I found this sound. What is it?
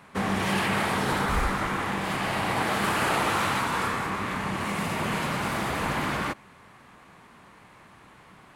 cars passing on busy avenue